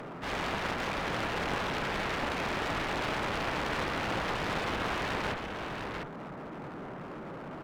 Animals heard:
Black-throated Green Warbler, Yellow-rumped Warbler